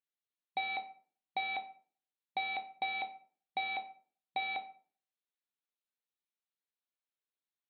KUMCU Gamze 2019 2020 Checkout
This sound was created using Audacity.
I generated a square tone with a frequency of 770Hz and an amplitude of 0,4 for a duration of 0,2sec to create a scan effect. Then I duplicated this sound 7 times at random times to create the impression of a cashier scanning several products. I used silent noise to fill the blank between the sounds. Finally, I added reverberation to the scanning sound with the following settings :
> size of the room: 40%
> pre-delay: 10ms
> reverberation: 35%
> amortization: 50%
> low tones: 100%
> high tones: 100%
> Wet Gain: -3 dB
> Gain Dry: -1 dB
> stereo width: 100%
Checkout, scan, store